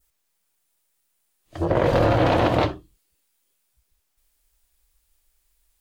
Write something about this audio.
15 odsunuti zidle
Move the chair.
skola, push, school, odsunout, move, pushing, posunout, classroom, class, chair, zidle